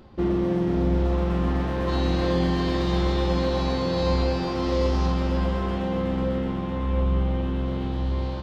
Dark Myst Synth Cyber Poly Drone Sci-fi Thriller Scary Atmo Ambient Cinematic Film Movie Surround